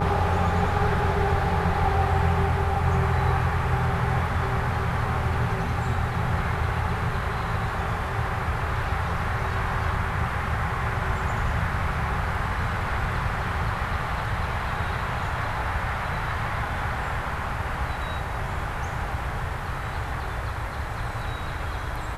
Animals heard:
Black-capped Chickadee, Northern Cardinal